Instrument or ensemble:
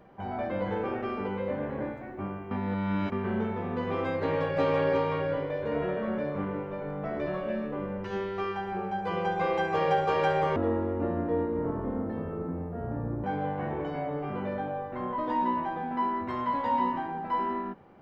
solo piano